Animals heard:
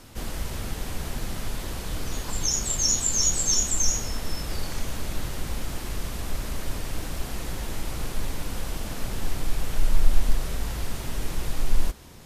Black-throated Green Warbler, Ovenbird, Yellow-bellied Flycatcher